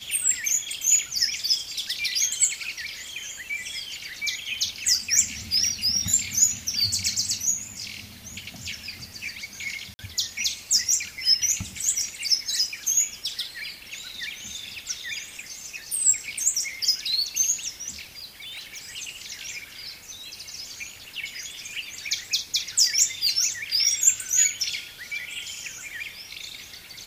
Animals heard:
Amethyst Sunbird